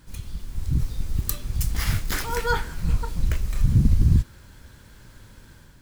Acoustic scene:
park